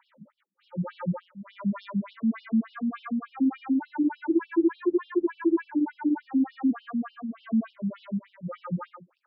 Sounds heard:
wind instrument and woodwind instrument, musical instrument, music